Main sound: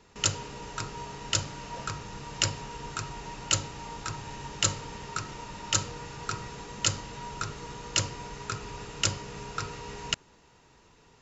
valve